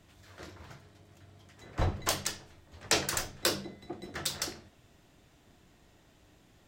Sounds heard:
cutlery dishes, window open close